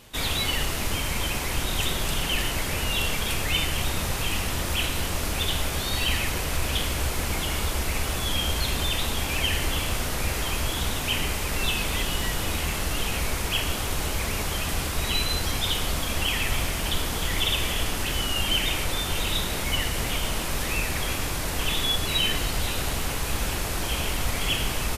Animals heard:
American Robin, Hermit Thrush